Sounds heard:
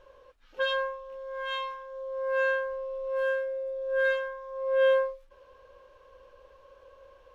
wind instrument and woodwind instrument, musical instrument, music